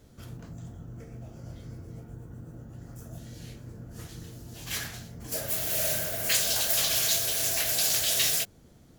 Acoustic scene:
restroom